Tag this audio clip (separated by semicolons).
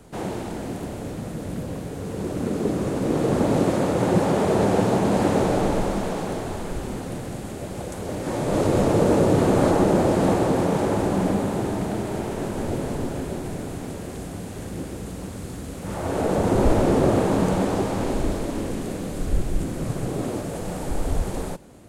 ocean; waves; field-recording; spain; coast; beach